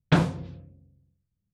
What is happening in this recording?
This Tom was recorded by myself with my mobilephone in New York.